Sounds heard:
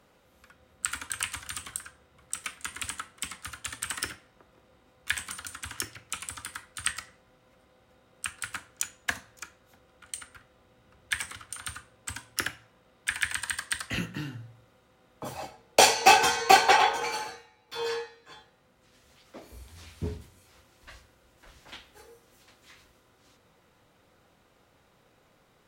footsteps, keyboard typing